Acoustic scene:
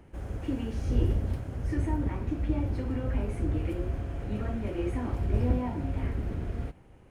subway